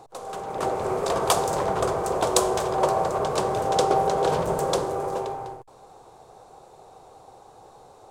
Garagedeur-Electrisch2
Garage deur electrisch door electric
deur, door, electric, electrisch